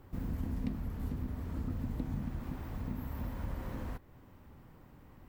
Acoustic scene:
bus